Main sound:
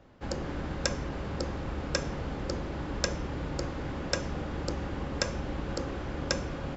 valve